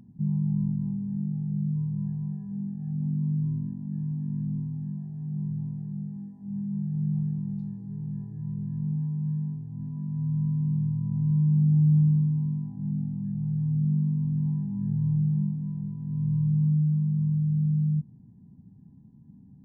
metallic drone
A strange drone created by feedback loops.
ambient, drone, electric, electronic, feedback, future, metal, noise, sci-fi, sound-design, spaceship, strange, weird